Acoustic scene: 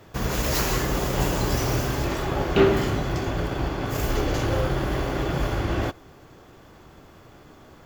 elevator